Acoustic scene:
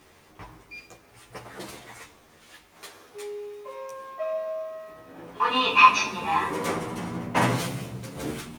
elevator